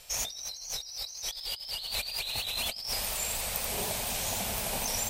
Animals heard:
Brown Woodland-Warbler